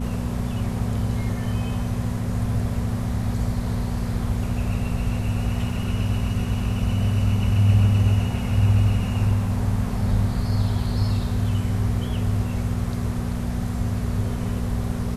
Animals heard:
American Robin, Common Yellowthroat, Northern Flicker, Wood Thrush